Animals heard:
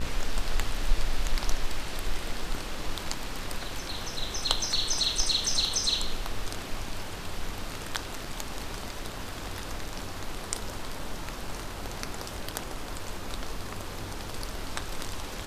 Ovenbird